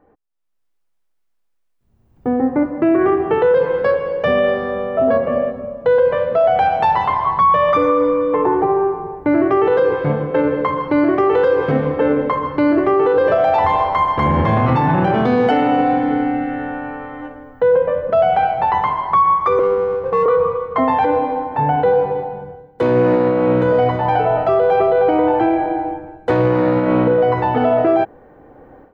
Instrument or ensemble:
solo piano